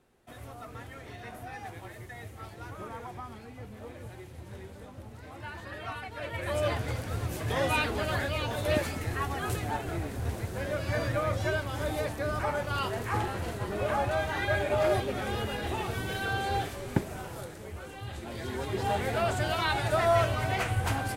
Tianguis 3 (Melon Mamey)
Tianguis (Market) Atmosphere in méxico city.
ambient, atmosphere, general-noise, market, salesman